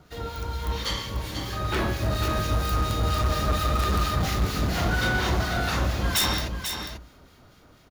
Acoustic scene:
restaurant